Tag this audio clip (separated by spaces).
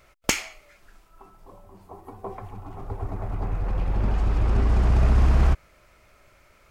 metal switch switch-off switch-on